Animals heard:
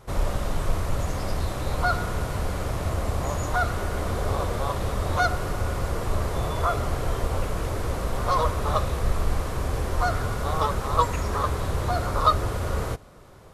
Black-capped Chickadee, Canada Goose